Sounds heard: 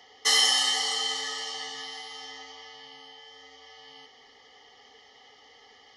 hi-hat, cymbal, percussion, musical instrument, music